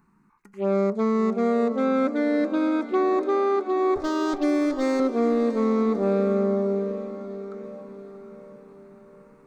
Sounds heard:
wind instrument and woodwind instrument, musical instrument, music